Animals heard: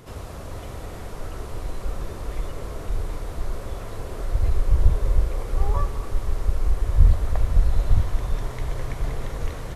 Canada Goose, Red-winged Blackbird